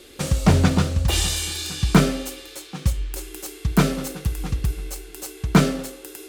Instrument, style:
drum kit, jazz